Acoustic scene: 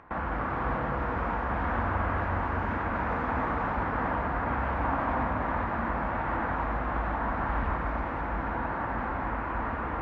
street